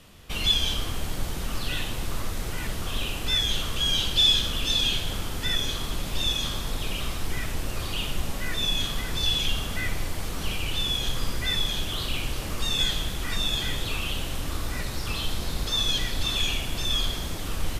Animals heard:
American Crow, Blue Jay, Red-eyed Vireo